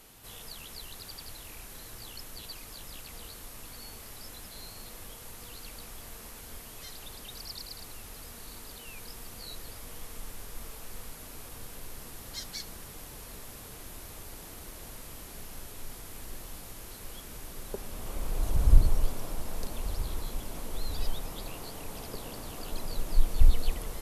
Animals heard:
Eurasian Skylark, Hawaii Amakihi